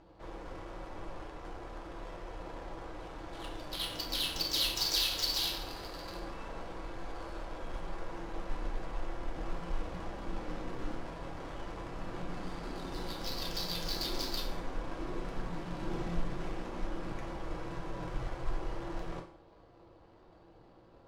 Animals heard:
Eastern Wood pewee, Golden-crowned Kinglet, Ovenbird, Pine Warbler